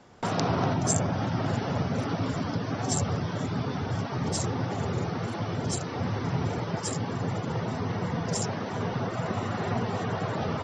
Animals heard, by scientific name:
Eupholidoptera schmidti